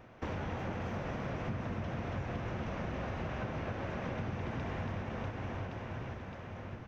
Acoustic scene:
bus